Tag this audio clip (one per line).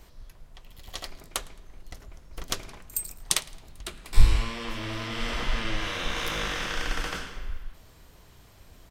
door
home
keys